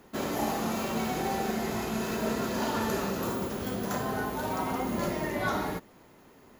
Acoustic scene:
cafe